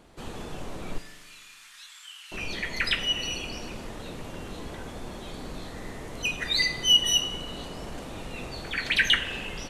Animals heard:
Iiwi, Omao